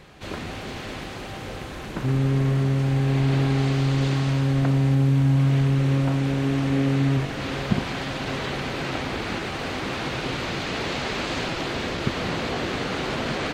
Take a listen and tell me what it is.
This is a recording of boats at midnight, New Years Eve on the North Sea near the village of Footdee. They are blowing their horns in celebration of the New Year and the Scottish tradition of Hogmanay. This recording was made by Bill Thompson
Thompson, Bill, FieldRecording, Phonography, Recording, Proflofi, Experimental